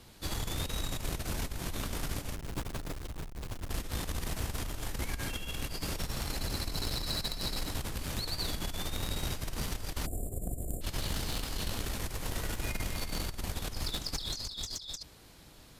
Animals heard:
Eastern Wood pewee, Ovenbird, Pine Warbler, Wood Thrush